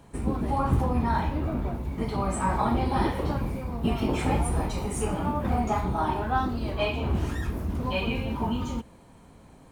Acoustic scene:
subway